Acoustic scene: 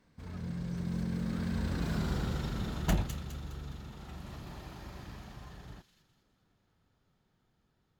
street